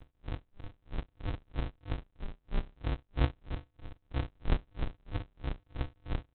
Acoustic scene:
crowded indoor